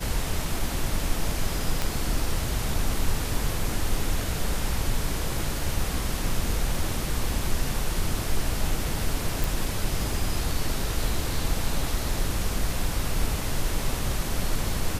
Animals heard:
Black-throated Green Warbler, Ovenbird